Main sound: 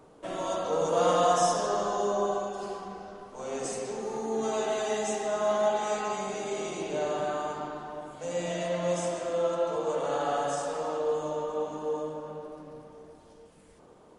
singing